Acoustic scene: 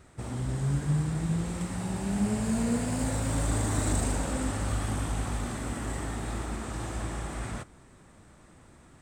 street